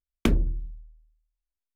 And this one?
WATERKICK FOLEY - HARM LOW 08
Bass drum made of layering the sound of finger-punching the water in bathtub and the wall of the bathtub, enhanced with lower tone harmonic sub-bass.
bassdrum, foley, kick, percussion